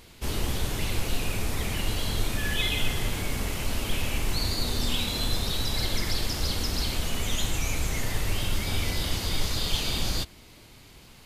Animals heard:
Black-and-white Warbler, Eastern Wood pewee, Ovenbird, Red-eyed Vireo, Rose-breasted Grosbeak, Wood Thrush